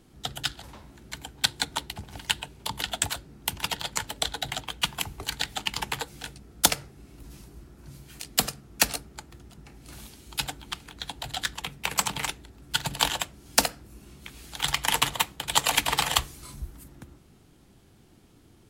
Several Typing Sounds.
Recorded with iPhone SE 2nd Gen